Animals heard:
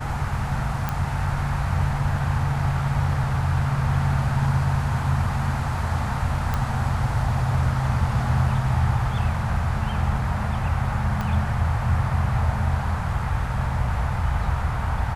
American Robin